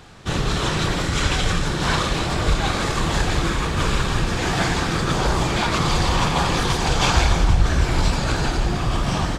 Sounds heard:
train, rail transport, vehicle